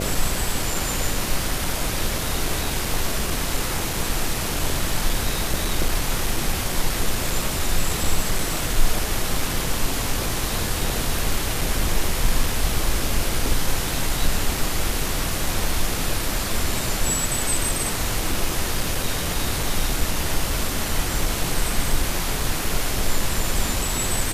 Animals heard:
Golden-crowned Kinglet, Mountain Chickadee